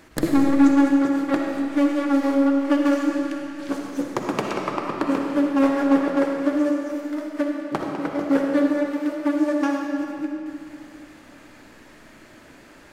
Chair Sliding Quickly
I'm sliding a chair over the floor in rapid motions. Recorded with Edirol R-1 & Sennheiser ME66.
bee, bees, chair, flies, fly, glide, gliding, mosquito, mug, nest, noise, noisy, quickly, rapidly, slide, sliding, squeak, squeaking, squeaks, squeaky, wasp, wasps